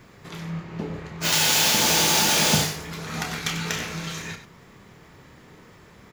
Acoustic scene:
restroom